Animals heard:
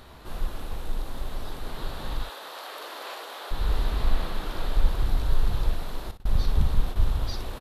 Hawaii Amakihi